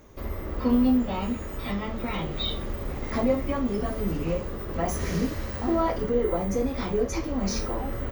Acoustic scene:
bus